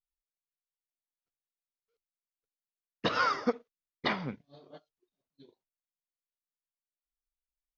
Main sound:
cough